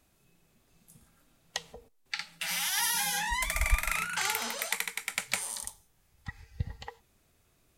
Noisy Door
This is the sound of my wife's old closet door. Recorded with a Zoom H4n St
domestic, door, noise, old, room